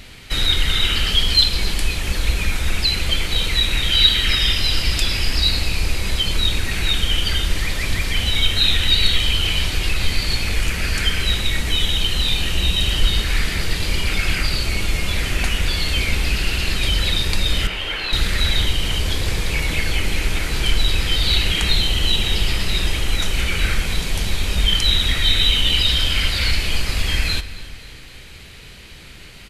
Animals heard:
Apapane, Omao